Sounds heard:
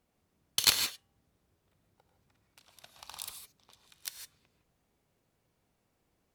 camera, mechanisms